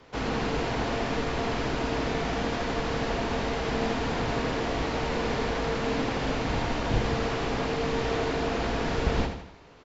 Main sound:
fan